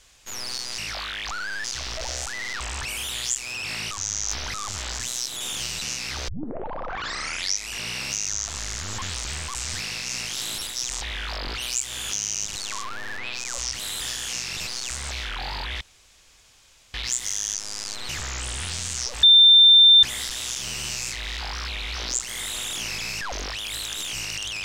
Glitched Oscillations 2. - electric circuit
electricity, oscillation, digital, feedback, glitch, modular, circuit, electronic